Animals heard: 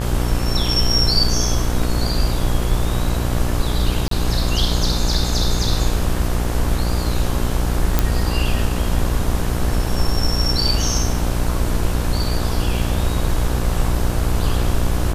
Black-throated Green Warbler, Eastern Wood pewee, Hermit Thrush, Ovenbird, Red-eyed Vireo